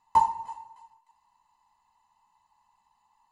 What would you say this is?
jillys sonar4
Sonar sound made with granulab from a sound from my mangled voices sample pack. Processed with cool edit 96. More effects added.
granular, jillys, sonar, synthesis